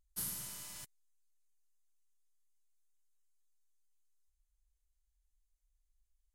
airpipe swoosh 02
sound of pipe swooshed